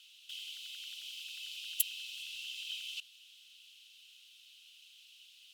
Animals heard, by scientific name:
Poecilimon ornatus